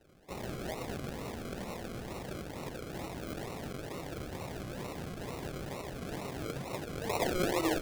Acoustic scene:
subway